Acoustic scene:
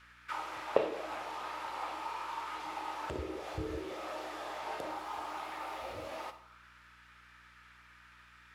restroom